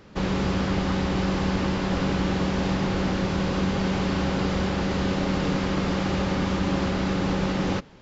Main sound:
pump